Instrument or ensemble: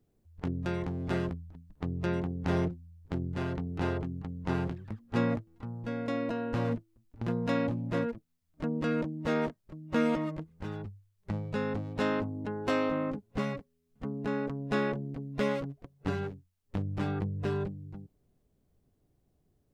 acoustic guitar